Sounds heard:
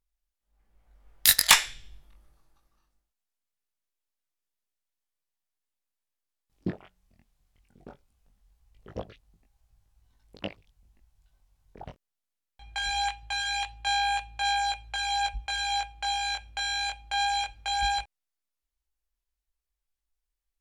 phone ringing